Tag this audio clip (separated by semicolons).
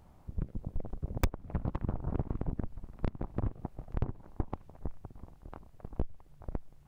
interference; city; sewer